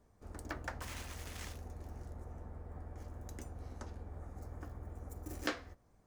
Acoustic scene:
kitchen